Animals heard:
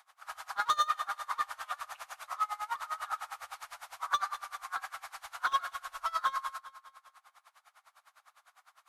Canada Goose